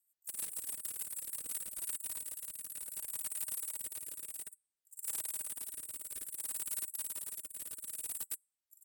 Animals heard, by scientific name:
Calliphona koenigi